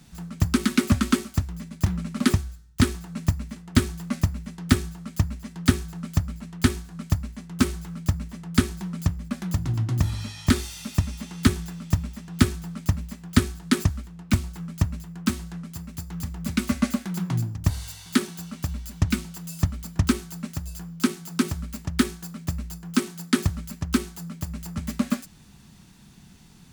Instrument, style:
drum kit, rock